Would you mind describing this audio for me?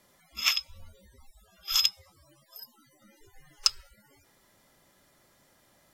porcelain clinks slides
two mini porcelain plant pots clinking together